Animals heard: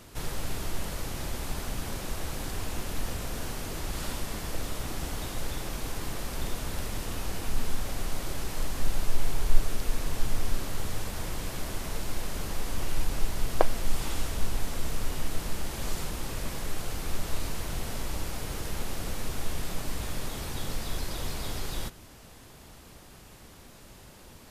Ovenbird, Purple Finch